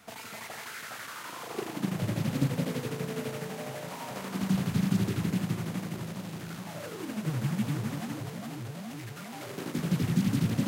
apoteg loop03
ancient bits of sound I had rendered a long time ago for a friend's music project I secretly collaborated on ;)
These are old programmed synthesizers with heavy effects, each one slightly different. And they're perfectly loopable if you want!